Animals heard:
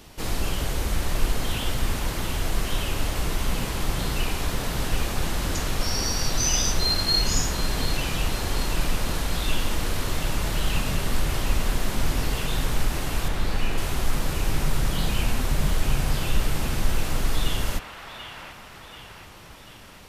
Black-throated Green Warbler, Red-eyed Vireo